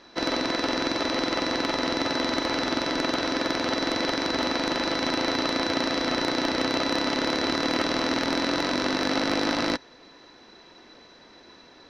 Small lumps of sounds that can be used for composing...anything